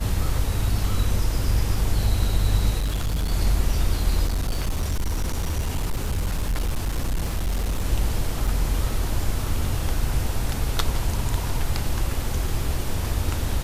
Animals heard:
American Crow, Winter Wren